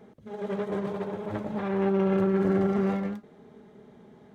Chair-Stool-Wooden-Dragged-03
The sound of a wooden stool being dragged on a kitchen floor. It may make a good base or sweetener for a monster roar as it has almost a Chewbacca-like sound.
Ceramic, Drag, Dragged, Kitchen, Monster, Pull, Pulled, Push, Pushed, Roar, Snarl, Stool, Tile, Wood, Wooden